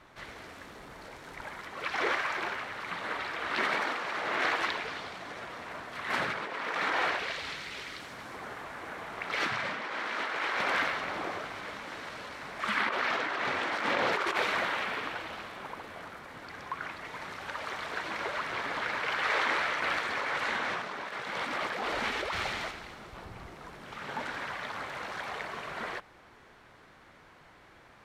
Gentle small waves lapping on shore
very close-mic recording of waves lapping on to a sandy shore.